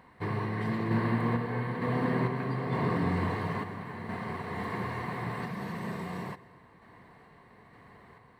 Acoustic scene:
street